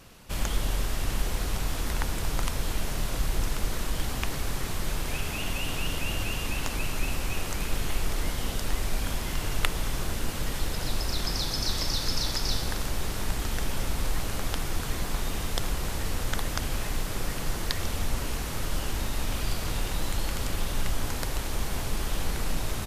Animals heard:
Eastern Wood pewee, Great Crested Flycatcher, Ovenbird